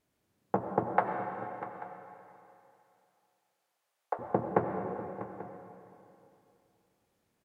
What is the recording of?
Knock on Door 2
Knock on door
door, knocks